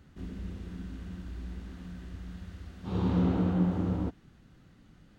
A stylised prison soundscape I made for a stage play